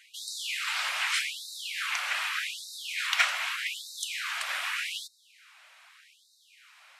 13.11.2010: about 15.00. my office at my place. tenement on Gorna Wilda street in Poznan. sound of window bells in the end audible are plane and ambulance sounds.